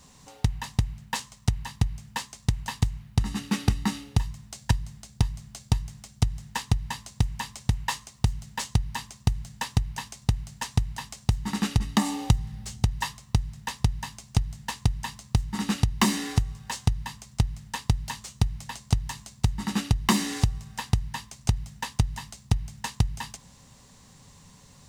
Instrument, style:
drum kit, latin